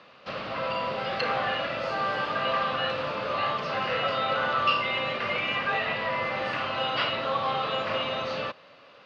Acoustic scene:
restaurant